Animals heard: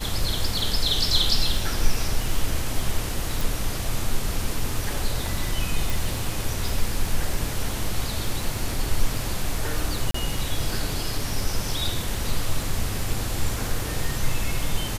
American Goldfinch, Blue-headed Vireo, Hermit Thrush, Northern Parula, Ovenbird